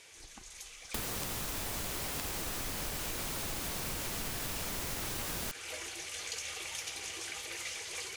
Sounds inside manhole cover
The sounds inside a manhole cover from Üsküdar İstanbul